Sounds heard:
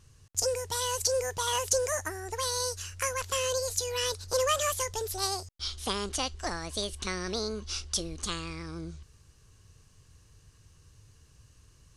singing, human voice